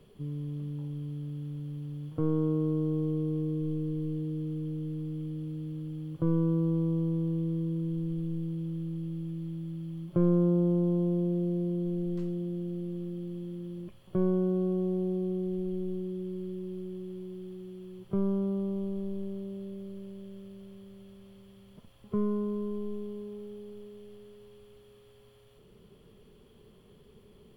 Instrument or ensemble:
electric guitar